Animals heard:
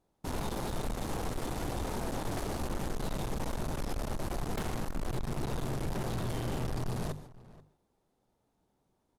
Red-winged Blackbird